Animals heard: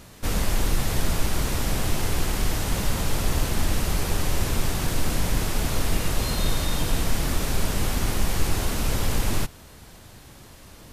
Hermit Thrush